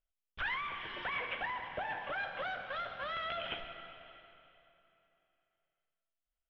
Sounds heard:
laughter, human voice